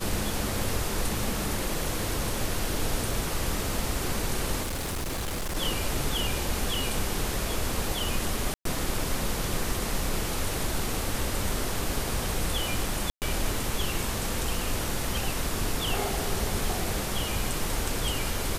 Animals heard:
American Robin